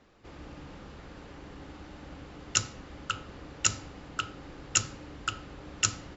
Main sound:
valve